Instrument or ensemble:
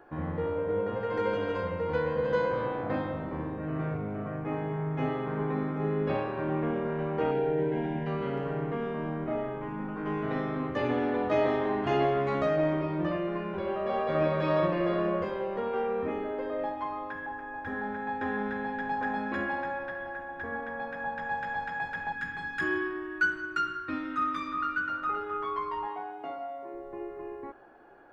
solo piano